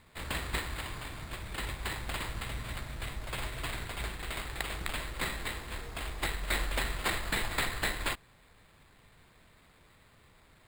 SonicSnap SASP PauJordiJoanMarc
Field recordings from Santa Anna school (Barcelona) and its surroundings, made by the students of 5th and 6th grade.
6th-grade, cityrings, sonicsnaps, spain